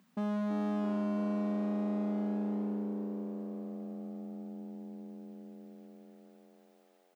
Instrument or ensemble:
folk harp